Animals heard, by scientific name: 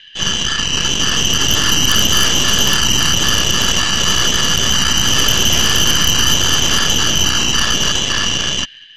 Boana albopunctata